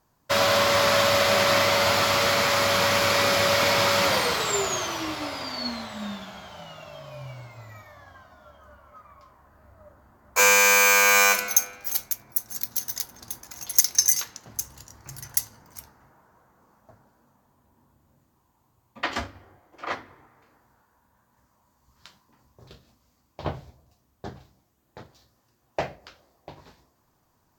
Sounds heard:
bell ringing, door open close, footsteps, keychain, vacuum cleaner